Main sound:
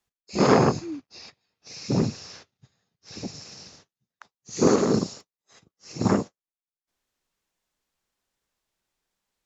sigh